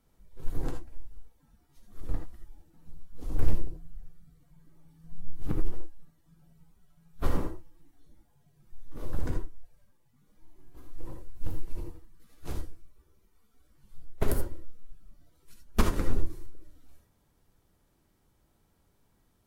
cloth flaps 1
wind, swish, fabric, cloth, flap, whip